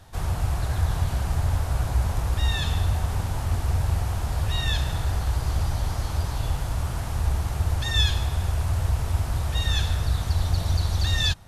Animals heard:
Blue Jay, Ovenbird